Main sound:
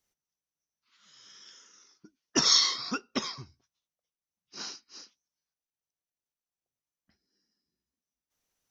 cough